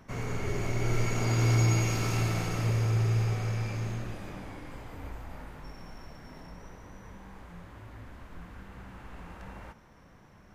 Haight St. Hummingbirds
Hummingbirds at our feeder overlooking Haight Street as traffic floats by three floors below on a sunny afternoon. Birds become audible after the MUNI bus passes by.